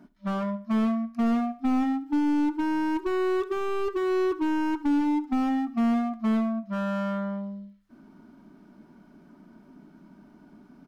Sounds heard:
wind instrument and woodwind instrument, musical instrument, music